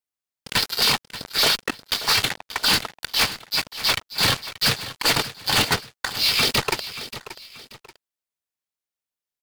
Some paper sounds.